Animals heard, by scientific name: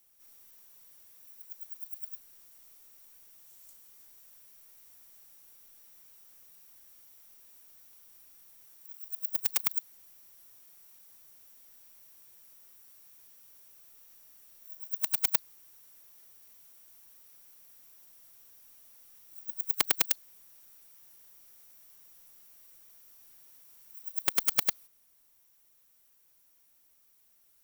Parnassiana coracis